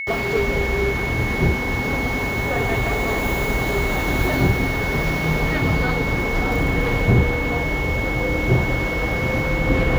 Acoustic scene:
bus